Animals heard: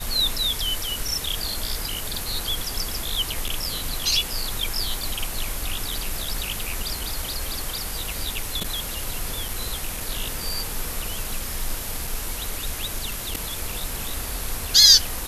Eurasian Skylark, Hawaii Amakihi